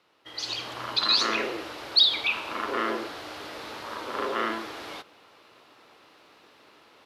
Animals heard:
Gray Catbird